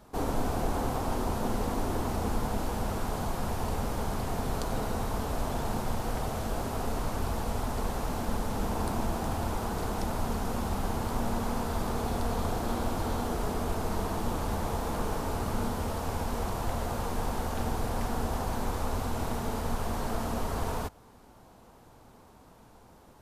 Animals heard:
Ovenbird